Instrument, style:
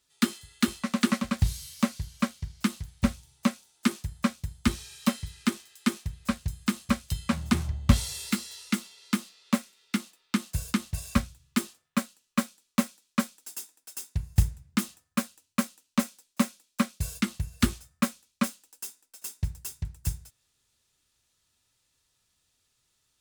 drum kit, soul